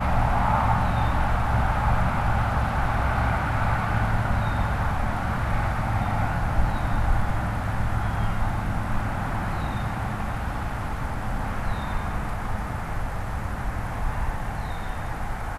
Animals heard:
Blue Jay, Red-winged Blackbird